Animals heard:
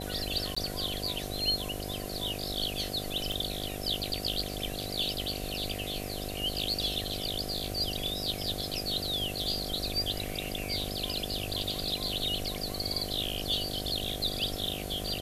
Erckel's Francolin, Eurasian Skylark